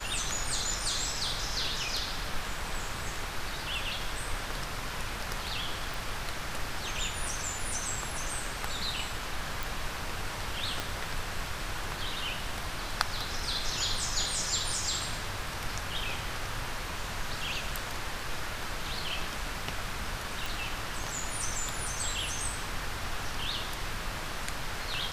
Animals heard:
Blackburnian Warbler, Ovenbird, Red-eyed Vireo